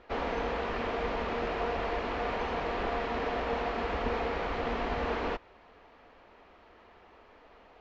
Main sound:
fan